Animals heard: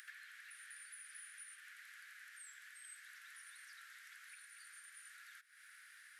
American Goldfinch, Tufted Titmouse